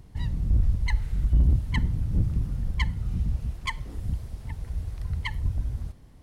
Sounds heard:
bird, fowl, wild animals, animal, livestock and farm animals and working animals